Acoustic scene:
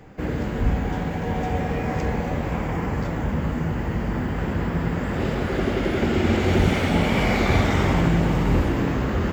street